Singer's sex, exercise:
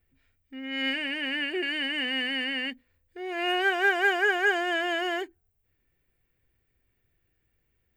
male, long tones